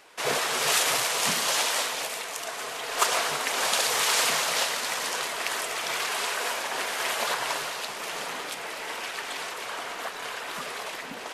Water in channel
Water in the Amsterdam - Rijnchannel recorded with a Flip-camera after a ship has passed. Spring 2011